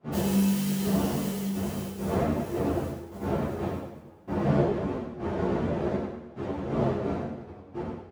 First octave note.
guitar, multisample